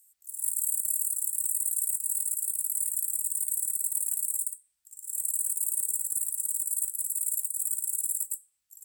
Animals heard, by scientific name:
Calliphona koenigi